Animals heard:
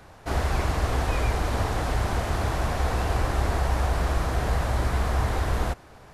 unidentified bird